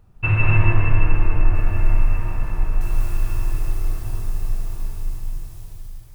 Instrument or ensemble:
grand piano